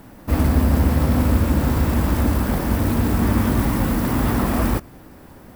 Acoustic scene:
street